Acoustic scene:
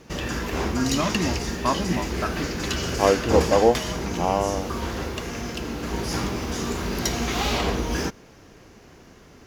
restaurant